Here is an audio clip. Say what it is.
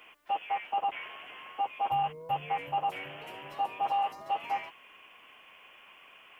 ASPM - A10 Part 1
synthesis, sampling, analysis, transformations